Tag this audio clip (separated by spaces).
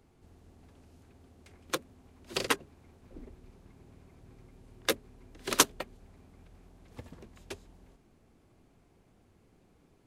driving-car park-drive shifting-car